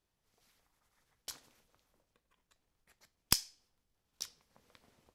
Winter Sports Pants Foley
Touching and opening and closing zippers and buttons and buckles of pants for snowboarding. Recorded with a Zoom H2
rustle, click, clothes, wear, zipper, clothing, gear, touch, foley, texture, snow, sports, outfit